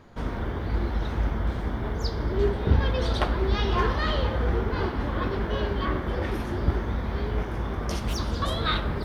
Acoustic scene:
residential area